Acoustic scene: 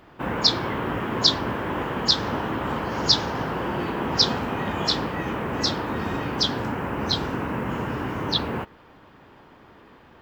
residential area